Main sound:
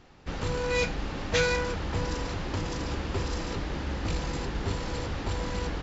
slide rail